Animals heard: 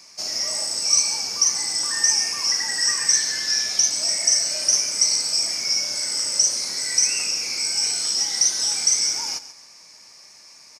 Black-faced Antthrush, Black-tailed Trogon, Dusky-capped Greenlet, Dusky-throated Antshrike, Hauxwell's Thrush, Long-billed Woodcreeper, Paradise Tanager, Plumbeous Pigeon, Spot-winged Antshrike